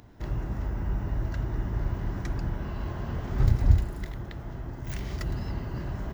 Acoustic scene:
car